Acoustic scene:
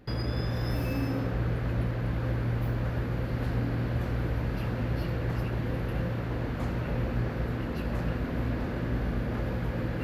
subway station